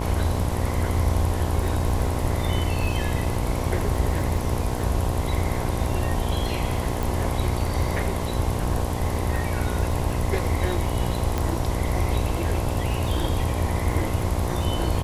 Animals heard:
American Robin, Wood Thrush